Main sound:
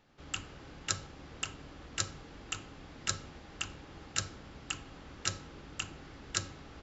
valve